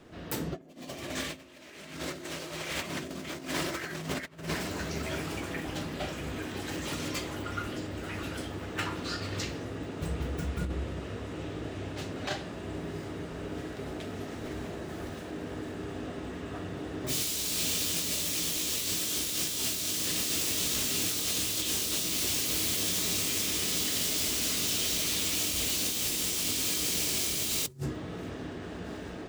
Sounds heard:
running water, toilet flushing